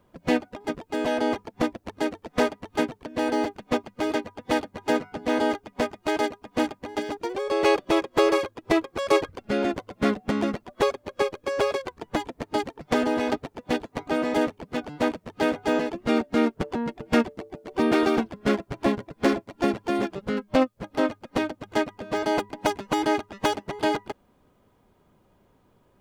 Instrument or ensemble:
acoustic guitar